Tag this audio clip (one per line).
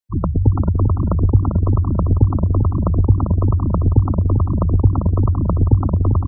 techno
loop